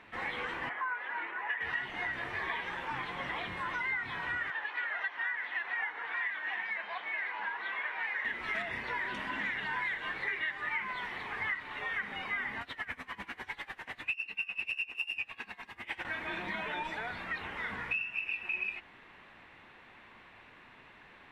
przed cyrkiem
25.04.2010: about 15.00. the Dolna Wilda street, the Jan Pawel II Park (in the center of the city of Poznan/Poland).
recording made in the front of the travelling circus called Arena after the end of the spectacle. people are leaving the circus tent: they speaking, making noises. Some clown are whistling and shouting out that some souvenirs are to collect.
poznan, people, circus, field-recording, center, crowd, park, whistle, poland, voices